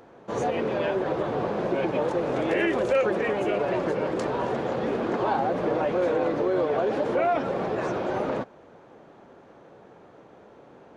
baseball sounds
This is a long track from a baseball game taken in 2008. There are several different typical professional baseball crowd sounds.
baseball, crowd, stadium, noises, crowds, ballpark